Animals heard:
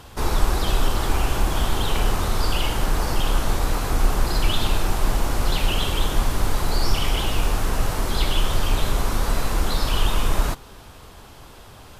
Eastern Wood pewee, Hermit Thrush, Ovenbird, Red-eyed Vireo